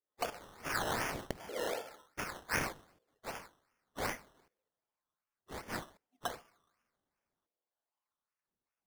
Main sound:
sniff